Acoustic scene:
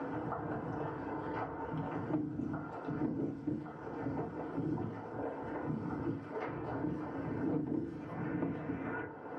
residential area